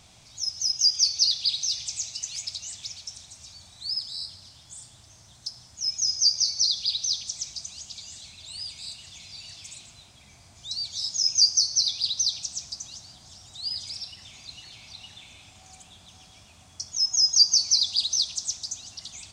SpringBirdsNearForestCreekApril10th2013
Midwestern forests can be quite noisy during the early spring when the various neo-tropical migrants invade the woods to get fat of insects and to raise a family.
In this recording, made on the bank of a small creek situated in a ravine, you will hear various birds including, Northern Parula, Louisiana Waterthrush, an Eastern Phoebe, a Carolina Wren and an American Robin.
Recording made with my Handy Zoom H4N recorder propped up about 3 feet from the forest floor on a tripod and using the unit's internal, stereo microphones.
Enjoy
birds, field-recording, forest, louisiana-waterthrush, phoebe, robin, spring, wren